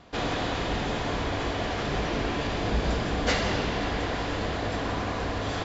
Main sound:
fan